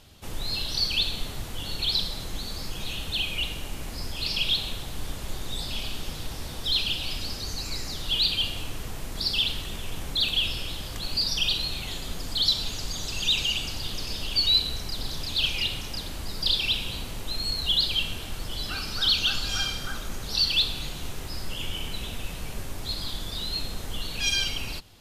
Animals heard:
American Crow, Black-and-white Warbler, Blue Jay, Chestnut-sided Warbler, Eastern Wood pewee, Ovenbird, Red-eyed Vireo